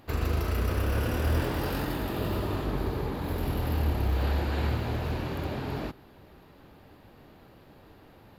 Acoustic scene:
street